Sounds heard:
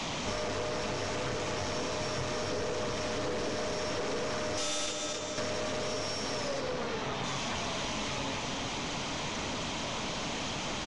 bell ringing, vacuum cleaner